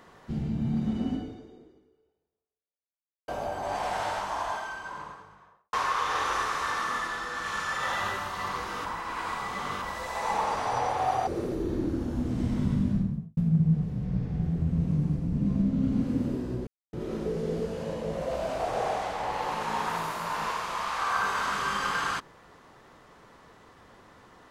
Music on the Wind
Ambient acoustic guitar loop with special effects.
Acoustic, ambience, background-sound